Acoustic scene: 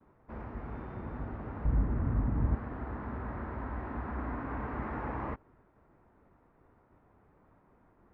street